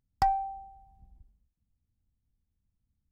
SanzAnais 79 G4 -doux a
a sanza (or kalimba) multisampled
african, kalimba, percussion, sanza